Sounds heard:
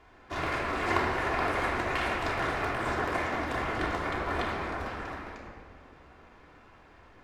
applause, human group actions